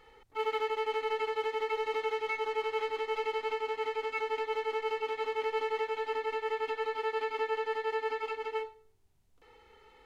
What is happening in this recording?
violin tremolo A3
tremolo, violin